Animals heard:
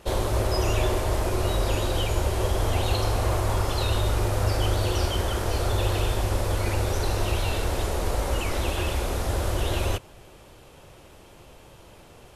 unidentified bird